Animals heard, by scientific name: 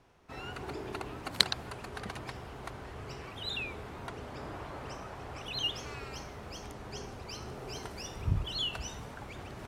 Yoyetta celis